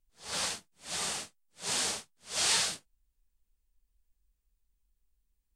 dirty dragging sound. it has a rugged texture to it
pull, grinding